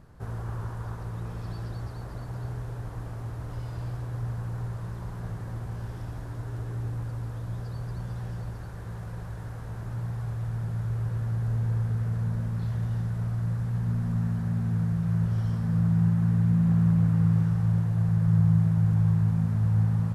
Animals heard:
American Goldfinch, Gray Catbird